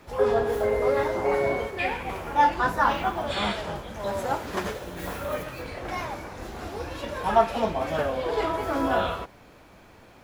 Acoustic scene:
crowded indoor